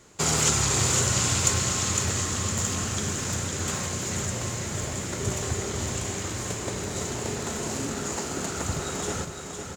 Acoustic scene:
residential area